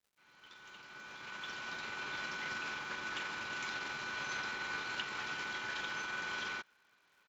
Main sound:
pump